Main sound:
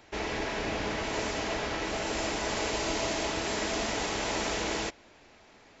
fan